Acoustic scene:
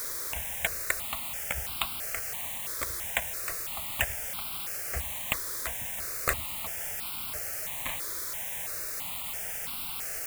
kitchen